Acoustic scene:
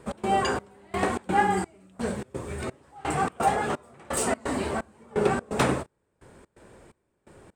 restaurant